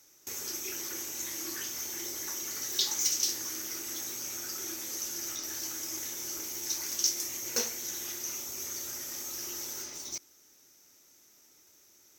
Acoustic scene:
restroom